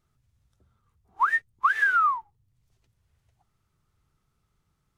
Wolf Whistle
A simple wolf-whistle